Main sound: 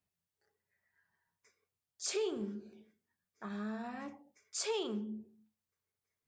sneeze